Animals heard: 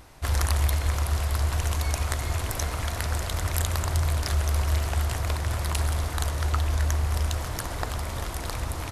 Blue Jay